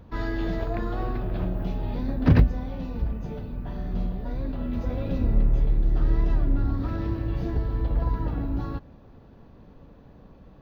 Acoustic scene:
car